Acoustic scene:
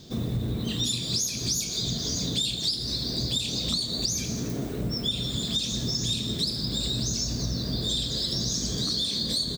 park